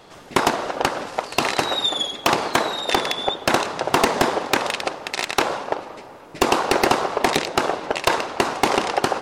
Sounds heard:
fireworks, explosion